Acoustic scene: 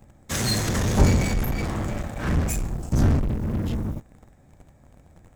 elevator